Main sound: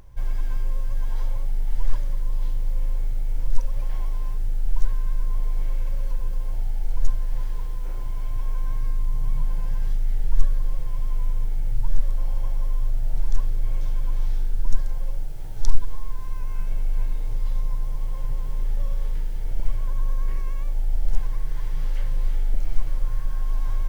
mosquito